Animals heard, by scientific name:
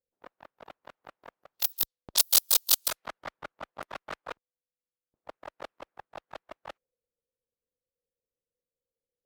Rhacocleis baccettii